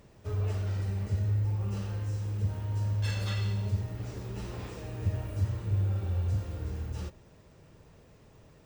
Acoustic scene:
cafe